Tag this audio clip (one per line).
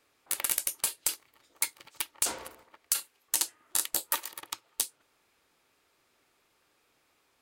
power
voltage
electricity
circuitbending
arc